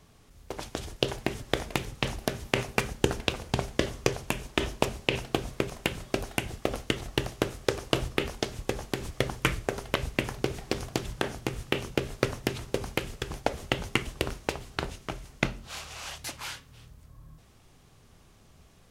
corriendo loseta
Corriendo en loseta. Running on tile.
running, footsteps, tile, pasos, corriendo, loseta